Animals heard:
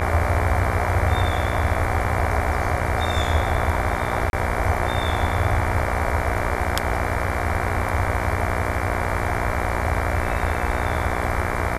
Blue Jay